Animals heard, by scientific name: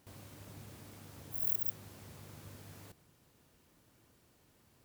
Antaxius difformis